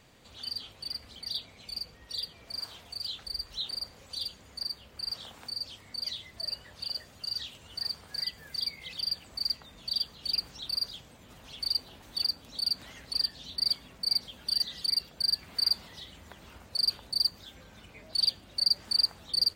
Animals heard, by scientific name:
Gryllus campestris